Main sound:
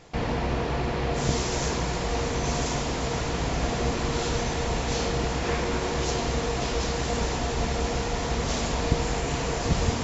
fan